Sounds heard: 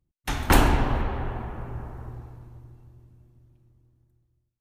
slam, door, domestic sounds and home sounds